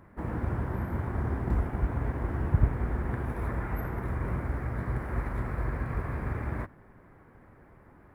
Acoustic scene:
street